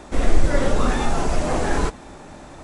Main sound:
speech